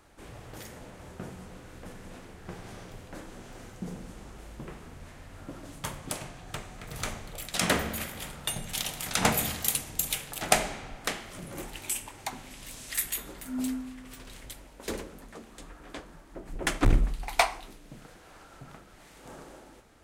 20100322.walking.home
recorded as I walked home, from busy streets with lots of traffic to the relatively quiet area where I live. Near the end you can hear my steps upstairs.